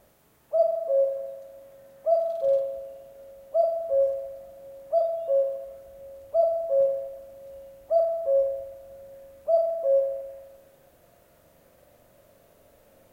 Käki kukkuu innokkaasti yhtäjäksoisesti lähellä, kaiku vastaa, kesä. Joku hyönteinen, muutoin hiljainen tausta.
Paikka/Place: Suomi / Finland / Kerimäki
Aika/Date: 08.07.1997